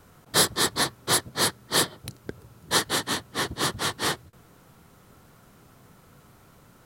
Sniffing Schnüffeln
Courious, Nose, Smell, Sniffing, Taste